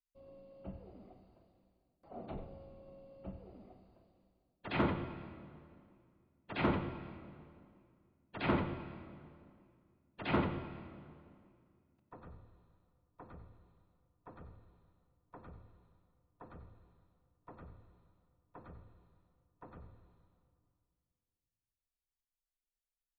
I have used 4 of my edited printer sounds (eps002,005,006 and 011) to create the sound of a robot walking at various paces
Speed of takes:
1: normal
2: 10% faster
3: 20% faster
4: 50% faster
5: 100% faster
6: 10% slower
7: 20% slower
8: 50% slower
Made in Audacity.